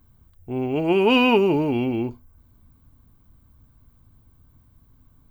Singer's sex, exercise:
male, arpeggios